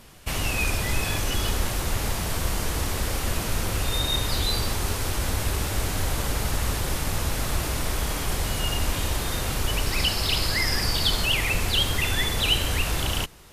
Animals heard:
Black-headed Grosbeak, Hermit Thrush, Orange-crowned Warbler